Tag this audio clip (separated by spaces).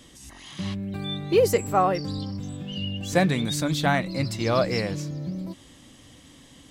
ident radio uni